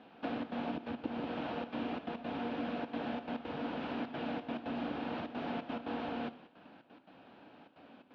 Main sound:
fan